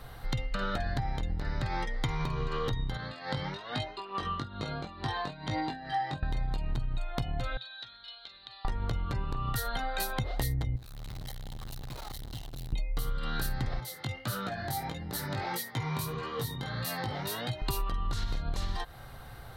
Original music loop at 140 BPM. Key of C-Minor. Funky Synth, Bass and Drums.
140, Bass, BPM, C-Minor, Drums, Funky, loop, music, Synth